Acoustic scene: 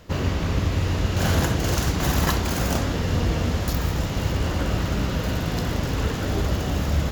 residential area